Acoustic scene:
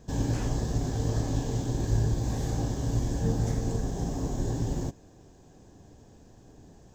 elevator